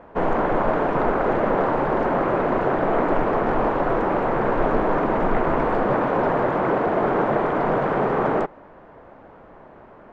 The sound of a small river in east Iceland. Recorded on a Zoom-H6 microphone